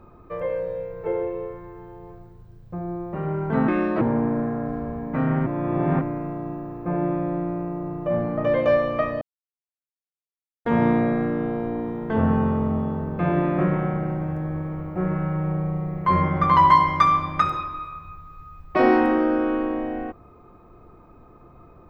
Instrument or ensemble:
solo piano